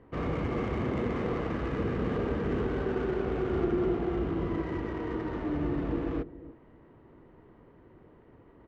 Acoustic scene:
subway station